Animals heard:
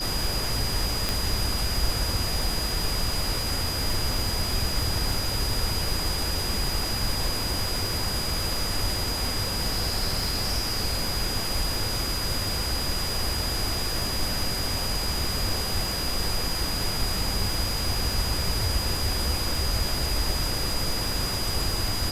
Orange-crowned Warbler